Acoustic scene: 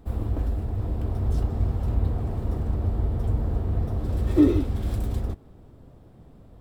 bus